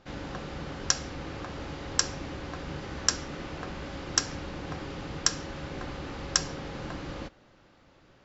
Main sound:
valve